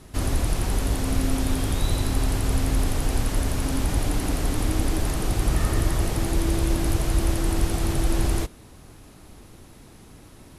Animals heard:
Eastern Wood-Pewee